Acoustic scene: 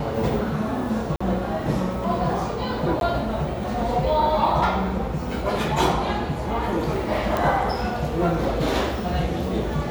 cafe